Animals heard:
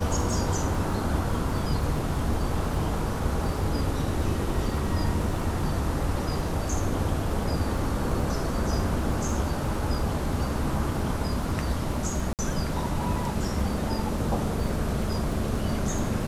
Rufous-capped Warbler